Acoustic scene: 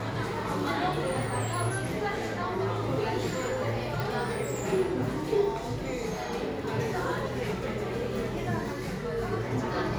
cafe